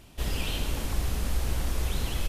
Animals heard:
Red-breasted Nuthatch, Red-eyed Vireo